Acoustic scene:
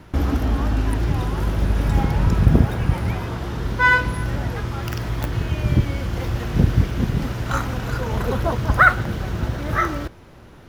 residential area